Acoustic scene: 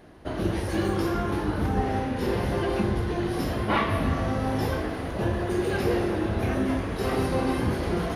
crowded indoor